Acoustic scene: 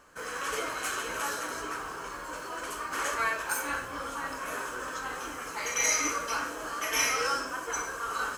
cafe